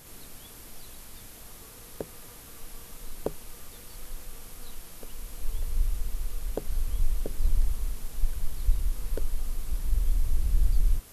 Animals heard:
House Finch